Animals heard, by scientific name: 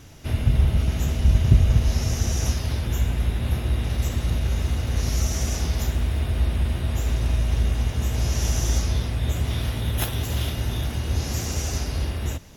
Magicicada cassini